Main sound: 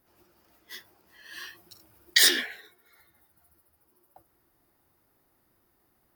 sneeze